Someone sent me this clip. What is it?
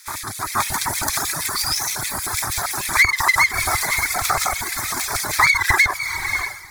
AMBRurl 10 30hrs ORTF Thailand Countryside Birds Insects Rain Alex Boyesen
Recorded ambient sound in my garden in Thailand. See file name for time of day. Recorded by Alex Boyesen from Digital Mixes based in Chiang Mai production and post production audio services.
field-recording, Digital-Mixes, countryside, insects, Thailand